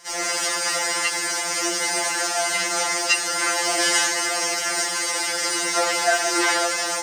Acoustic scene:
restaurant